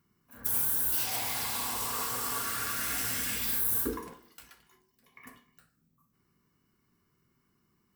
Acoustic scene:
restroom